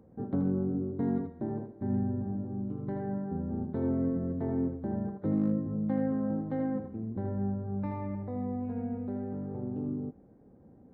Gmajor folktheme 70bpm
guitar, 70bpm, folk